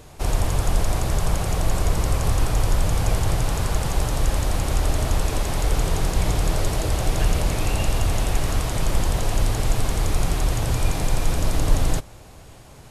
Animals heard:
Great Crested Flycatcher